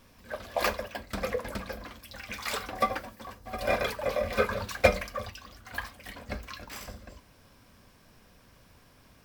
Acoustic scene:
kitchen